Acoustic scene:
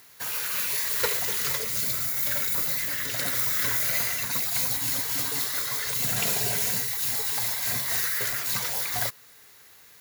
kitchen